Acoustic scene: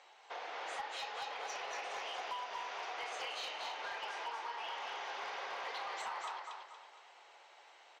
subway